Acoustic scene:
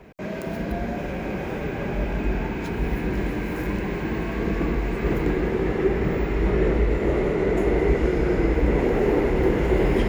subway